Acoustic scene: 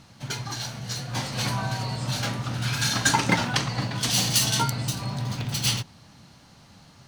restaurant